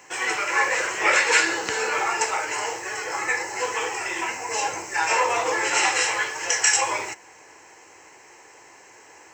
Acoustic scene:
restaurant